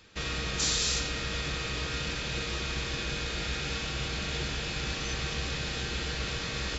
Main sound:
pump